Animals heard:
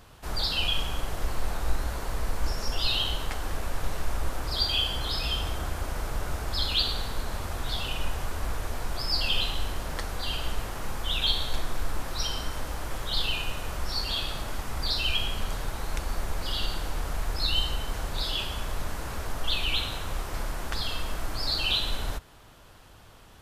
Eastern Wood pewee, Red-eyed Vireo